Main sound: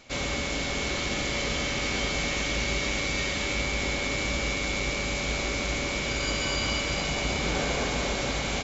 pump